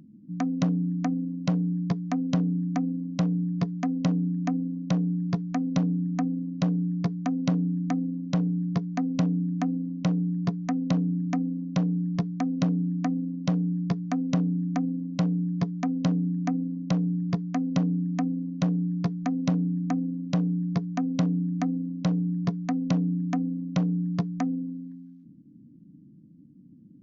maadal-general-00
Example of a rhythm using maadal instrument.
Adjust your tempo.
drum, maadal